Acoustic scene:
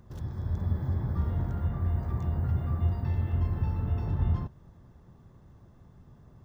car